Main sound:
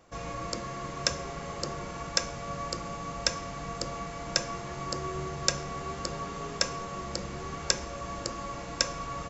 valve